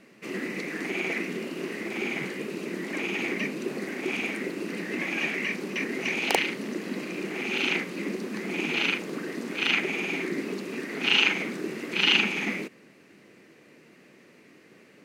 Frogs croacking, some birds in background. PCM-M10 recorder with internal mics. Near San Lorenzo de Calatrava (Ciudad Real, Spain)